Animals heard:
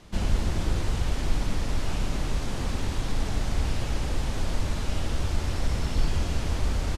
Black-throated Green Warbler